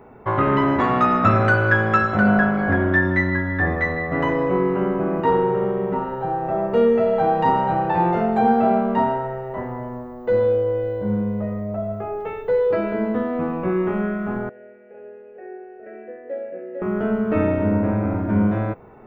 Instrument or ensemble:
solo piano